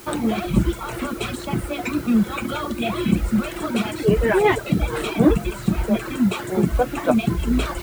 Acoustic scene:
restaurant